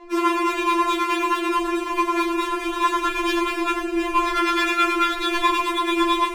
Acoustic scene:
restroom